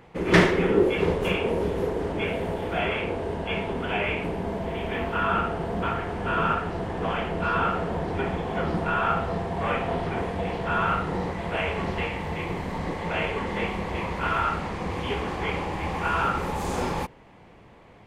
Inside a crowded subway (metro) in Vienna, Austria
Inside a crowded subway (metro) train in Vienna, Austria. Route from "U6 Meidling" station to "U6 Westbahnhof" station. Several stops with announcements, train ambience, people talking. XY recording with Tascam DAT 1998, Vienna, Austria